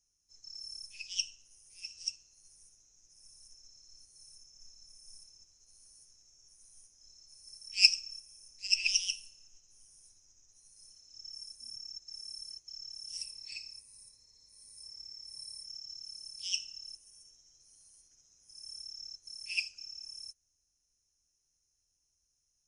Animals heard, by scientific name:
Dendropsophus minutus